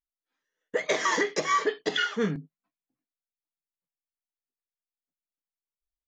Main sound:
cough